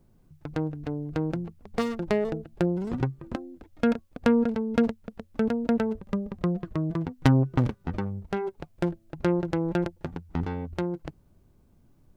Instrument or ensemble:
acoustic guitar